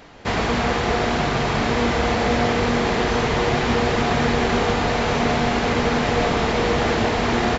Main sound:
fan